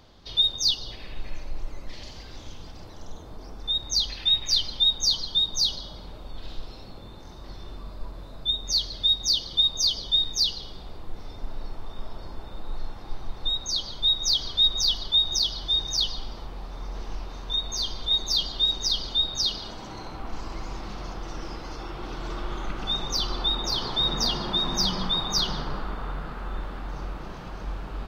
Morning birds spring may Omsk
birds, city, morning, Omsk, pcm-d50, Russia, spring